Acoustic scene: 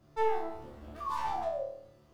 park